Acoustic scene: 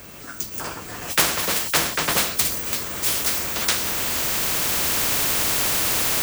kitchen